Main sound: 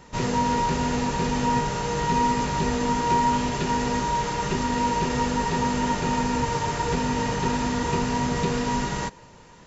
slide rail